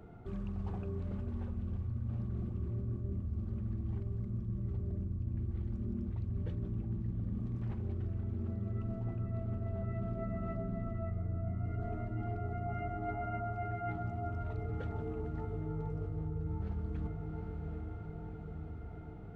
A slowly evolving, abstract soundscape, derived from field recordings and resonant, metallic sounds.